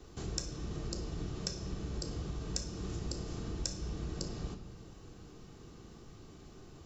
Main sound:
valve